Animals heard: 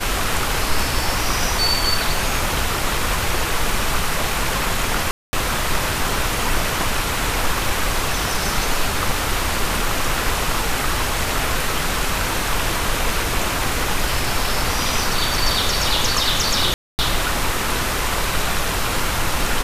Black-throated Green Warbler, Ovenbird, Yellow Warbler